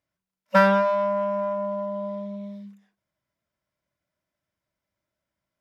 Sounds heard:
wind instrument and woodwind instrument, musical instrument, music